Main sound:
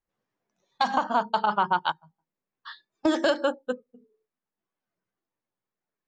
laughter